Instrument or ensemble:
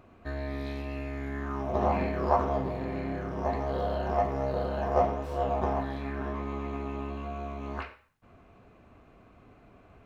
didgeridoo